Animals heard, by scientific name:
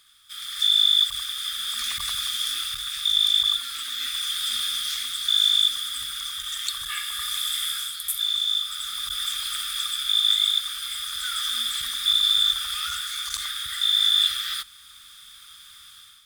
Oecanthus pellucens